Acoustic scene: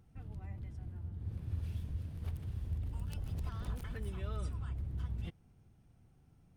car